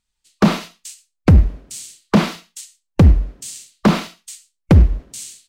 Drum Mix
First part is a house beat. Second part is more of a dubstep beat.